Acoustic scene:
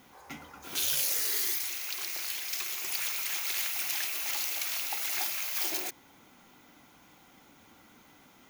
restroom